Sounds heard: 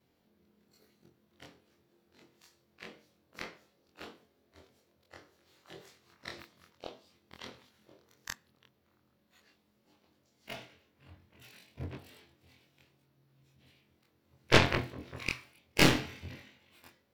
footsteps, light switch, wardrobe drawer open close